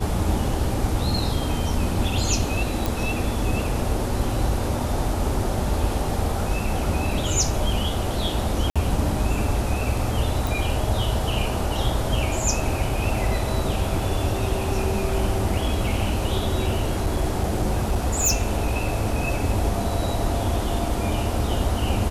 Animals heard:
American Robin, Eastern Wood-Pewee, Scarlet Tanager, Tufted Titmouse